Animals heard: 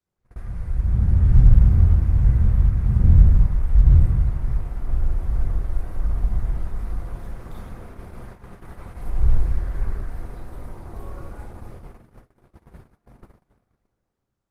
Canada Goose